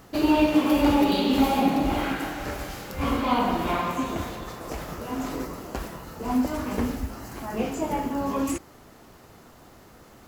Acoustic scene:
subway station